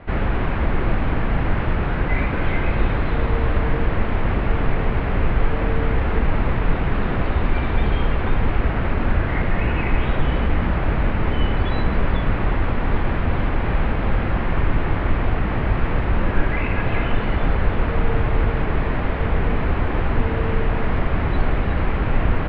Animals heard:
Hermit Thrush, Ovenbird, Swainson's Thrush